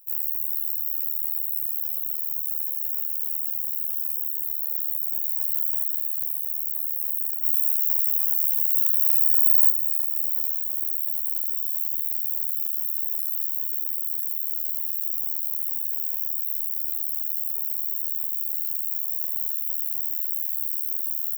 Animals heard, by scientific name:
Roeseliana roeselii